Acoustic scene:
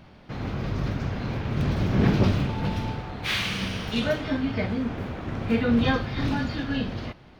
bus